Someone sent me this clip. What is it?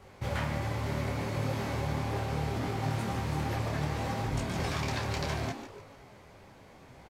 Crane ship unloading sand 1
A large crane unloading sand form a boat on a river near Delft. There also tiny sound of a duck, left near the end of the recording. Recordings made with a Zoom H2n with the microfoons set for MS-recording. MS-decoding is done manually.